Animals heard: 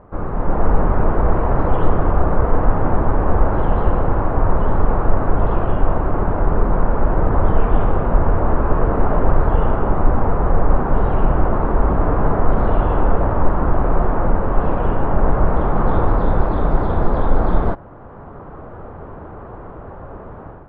Eastern Chipmunk, Ovenbird, Red-eyed Vireo